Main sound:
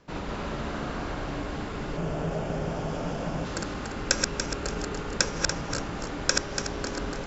valve